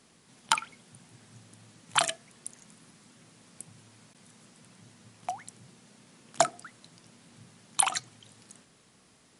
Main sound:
drip